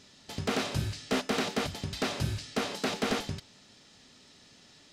drumloop rework (slices) with vst slicex combination + vst dbglitch
vst edison - soundforge 7 (recording final sample)